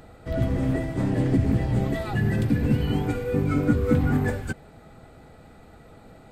South American musicians playing at The Mound, Edinburgh. Soundman OKM > Sony MD > iRiver H120